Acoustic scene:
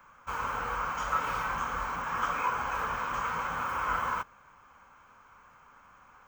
park